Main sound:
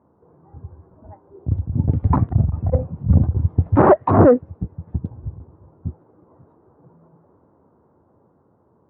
cough